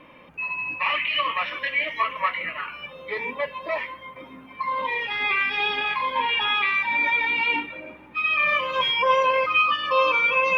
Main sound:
sigh